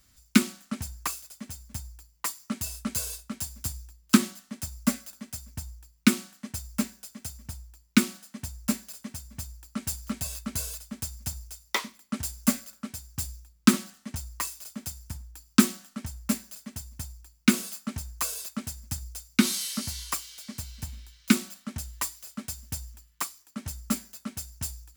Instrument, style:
drum kit, middleeastern